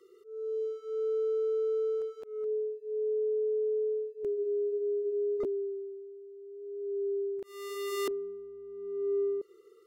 to 400 to 440 hertz with various effects (wahwah, phaser)